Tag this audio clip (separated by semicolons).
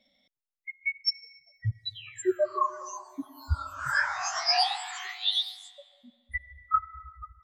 ambience; image-to-sound; sci-fi; moon; atmosphere; bitmaps-and-waves; ambiance; background; ambient; soundscape